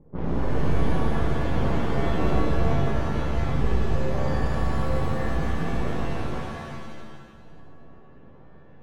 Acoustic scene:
subway